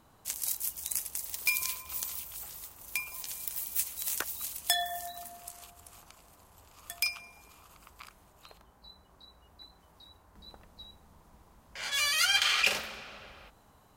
SonicPostcard WB HaticeZoe
Here's the SonicPostcard from Hatice & Zoë , all sounds recorded and composition made by Hatice & Zoë from Wispelbergschool Ghent Belgium
wispelberg, cityrings, ghent, belgium, sonicpostcards